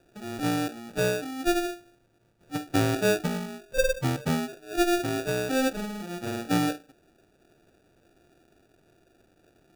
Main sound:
saxophone